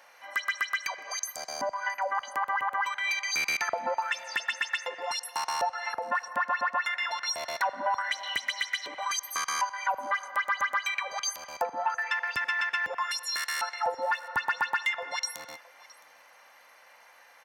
MA SFX RoboticMelody 2
Sound from pack: "Mobile Arcade"
100% FREE!
200 HQ SFX, and loops.
Best used for match3, platformer, runners.